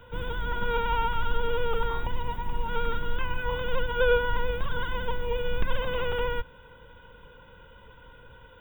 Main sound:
mosquito